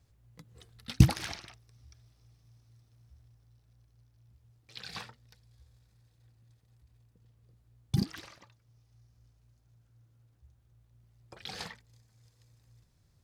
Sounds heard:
splash and splatter, liquid